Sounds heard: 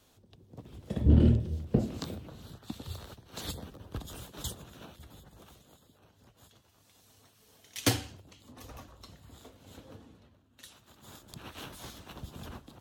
footsteps, keyboard typing, window open close